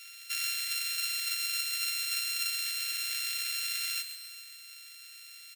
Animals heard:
Louisiana Waterthrush, Ovenbird